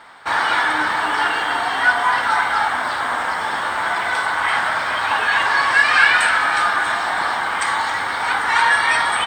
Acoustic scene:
residential area